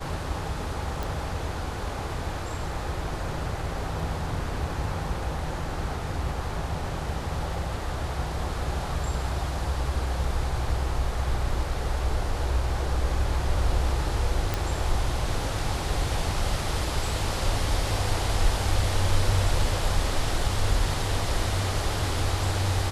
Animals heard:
Black-capped Chickadee